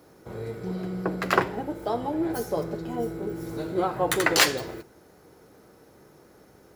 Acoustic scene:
crowded indoor